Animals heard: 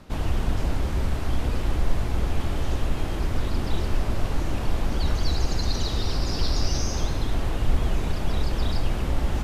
Black-throated Blue Warbler, Chestnut-sided Warbler, Indigo Bunting, Mourning Warbler